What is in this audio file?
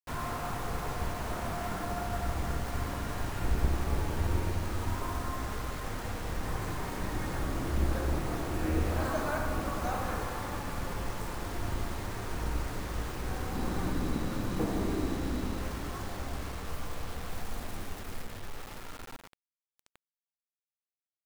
winkel centrum parkeerplaats MS
Shopping mall car parking, recorded in MS stereo
shopping, amtosphere, carparking, mall, atmo